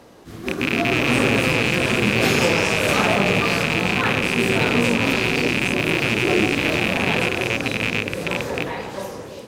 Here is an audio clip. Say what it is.
These are canned crowd sounds, recorded for a theatrical production. These were recorded in quad, with the design to be played out of four speakers, one near each corner of the room. We made them with a small group of people, and recorded 20 layers or so of each reaction, moving the group around the room. There are some alternative arrangements of the layers, scooted around in time, to make some variation, which would help realism, if the sounds needed to be played back to back, like 3 rounds of applause in a row. These are the “staggered” files.
These were recorded in a medium size hall, with AKG C414’s for the front left and right channels, and Neumann KM184’s for the rear left and right channels.